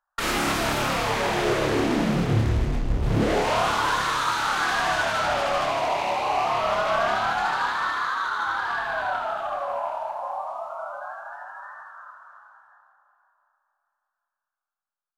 awful scraping v18o
An awful scraping that disappears with a diffuse whirring sound. Special effect for movies and games.
awful, brake, dreadful, hard, metallic, noise, pitched, scrape, scratch, screech, sharp, terrible, whirr